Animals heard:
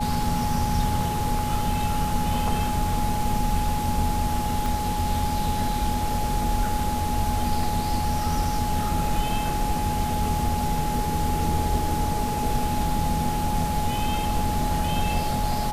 American Crow, Northern Parula, Ovenbird, Red-breasted Nuthatch